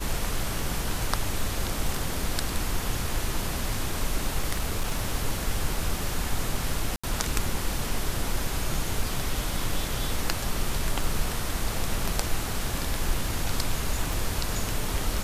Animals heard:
Black-capped Chickadee